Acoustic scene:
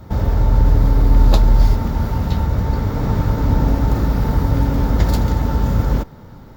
bus